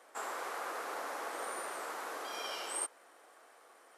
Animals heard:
Blue Jay, unidentified bird